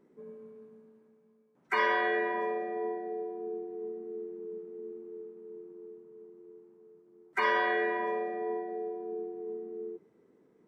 for a theater project, I needed 'Belgium' style funeral bells, did not exist as such so I tweaked sound until the producer was happy